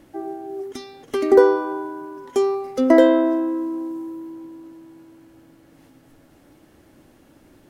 A light ukulele piece. Composed and played by myself. Recorded in Audacity with a Samson C03U Condensor mic.